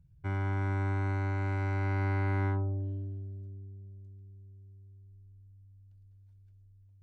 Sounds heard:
bowed string instrument, musical instrument, music